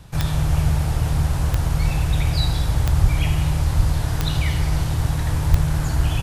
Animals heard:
Gray Catbird